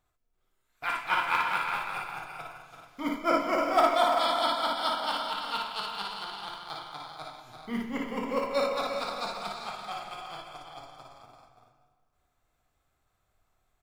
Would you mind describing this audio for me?
Maniacal Laugh 2 plus reverb
Varying Maniacal Laughter
maniac, crazy, laugh